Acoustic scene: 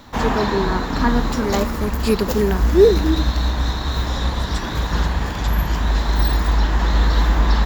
street